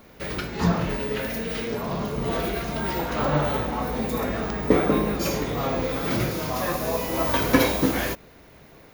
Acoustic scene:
cafe